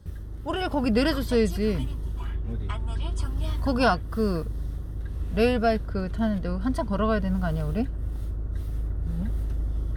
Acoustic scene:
car